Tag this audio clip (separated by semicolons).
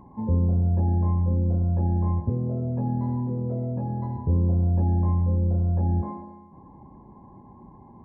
bass; bpm